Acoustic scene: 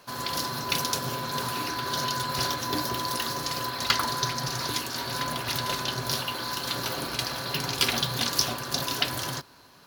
kitchen